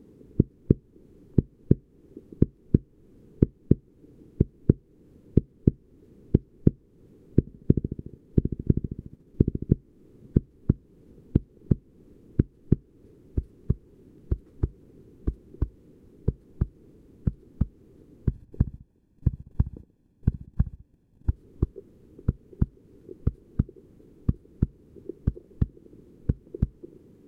Hearbeat simulated by knocking against my sternum with my fist. First louder, then softer. Recorded indoors on a Zoom H1n.
beating, chest, heart, heartbeat